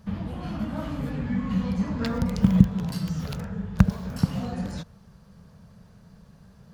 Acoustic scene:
restaurant